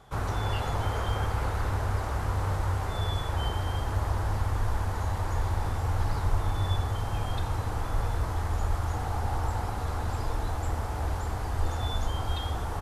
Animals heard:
Black-capped Chickadee